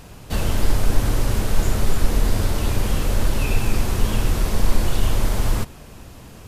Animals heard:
American Robin, Black-throated Green Warbler, Red-eyed Vireo